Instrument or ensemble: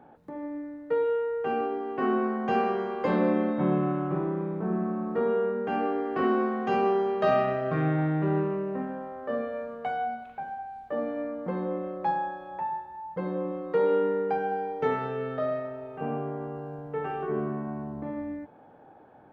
solo piano